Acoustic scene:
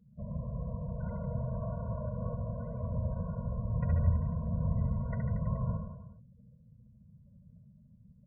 car